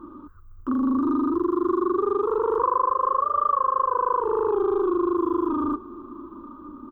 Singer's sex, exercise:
female, scales